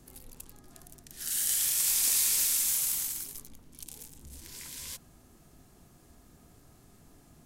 SonicSnap GPSUK Group8 Rainstick
galliard, sonicsnap